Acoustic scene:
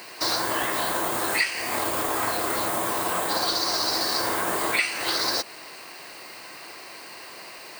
park